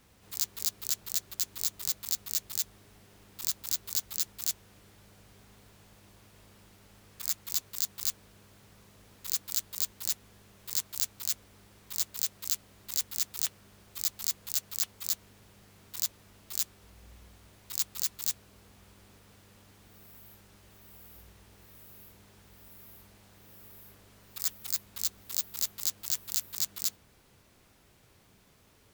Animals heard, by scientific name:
Tessellana lagrecai